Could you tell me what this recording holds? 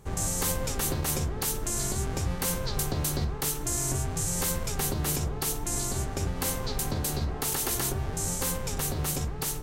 Infinite Meteor Rain
few analog synths